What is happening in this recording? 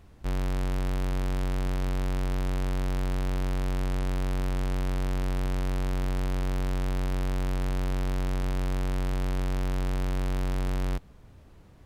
Doepfer A-110-1 VCO Rectangle - F#1
Sample of the Doepfer A-110-1 rectangle output.
Pulse width is set to around 50%, so it should roughly be a square wave.
Captured using a RME Babyface and Cubase.
A-100, A-110-1, analog, analogue, electronic, Eurorack, modular, multi-sample, oscillator, raw, rectangle, sample, square, square-wave, synthesizer, VCO, wave, waveform